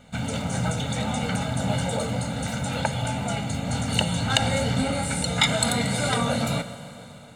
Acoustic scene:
crowded indoor